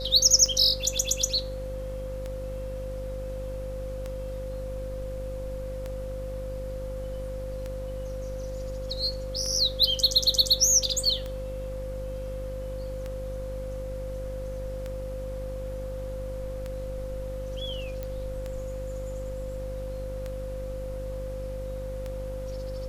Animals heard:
Fox Sparrow, Mountain Chickadee, Red-breasted Nuthatch